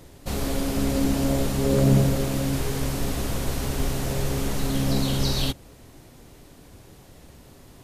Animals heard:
Ovenbird